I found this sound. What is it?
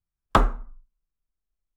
Wood Impact 2
This is the sound of a piece of a wooden table hitting a different wooden table.
I originally tried to hit the table with itself but I failed and learned a harsh lesson on object permanence in the process.
development, field-recording, game, games, gaming, hit, impact, wood, wooden